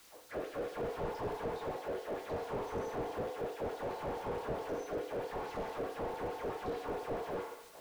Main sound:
pump